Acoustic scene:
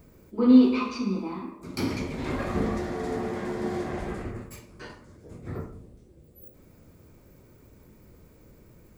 elevator